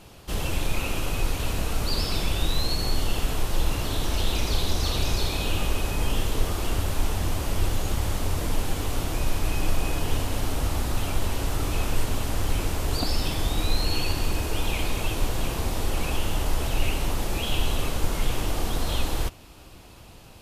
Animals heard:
Eastern Wood pewee, Ovenbird, Red-eyed Vireo, Scarlet Tanager, Tufted Titmouse